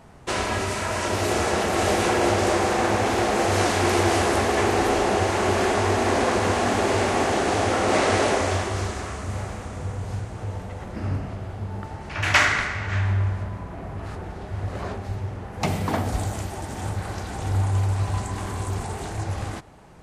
zoo bathroom
Walking through the Miami Metro Zoo with Olympus DS-40 and Sony ECMDS70P. Inside a bathroom.